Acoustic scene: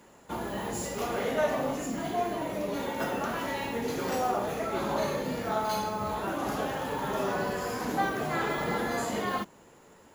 cafe